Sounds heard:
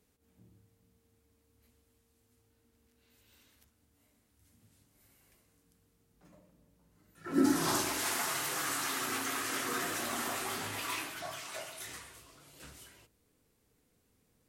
footsteps, toilet flushing